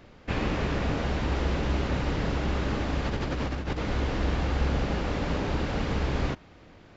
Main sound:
fan